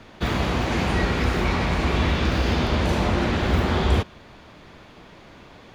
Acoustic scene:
subway station